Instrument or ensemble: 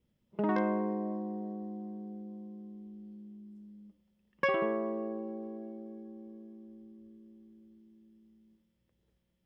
electric guitar